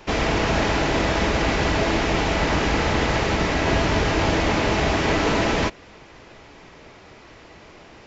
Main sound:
fan